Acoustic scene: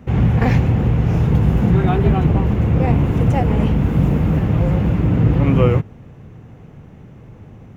subway